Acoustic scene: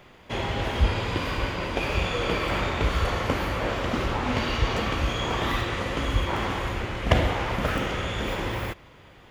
subway station